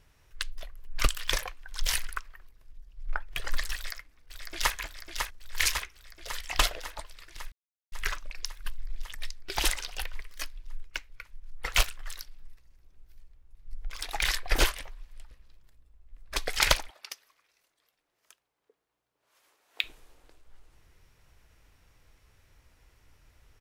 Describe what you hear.
water spritzer bottle handling water slosh
bottle, handling, water